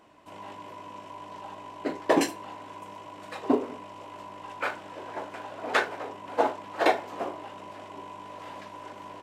the sound of a fairly quiet kitchen with one person in it where the recorder was placed near a fishes water tank